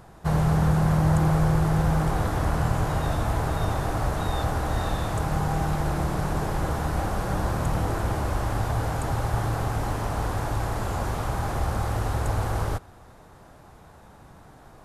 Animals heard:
Blue Jay